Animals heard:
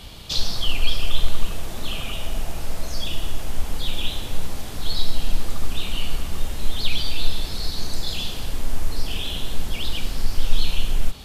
Chimney Swift, Pileated Woodpecker, Pine Warbler, Red-eyed Vireo